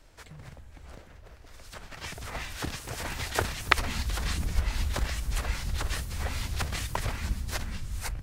footsteps snowshoes old wood1 semipacked snow run fast speed short shuffle steps +wind
footsteps, old, packed, snow, snowshoes, wood